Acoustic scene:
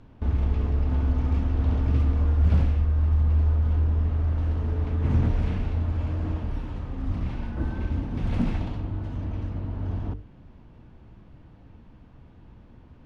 bus